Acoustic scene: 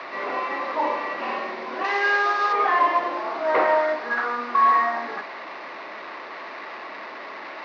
cafe